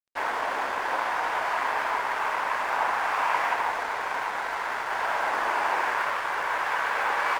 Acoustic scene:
street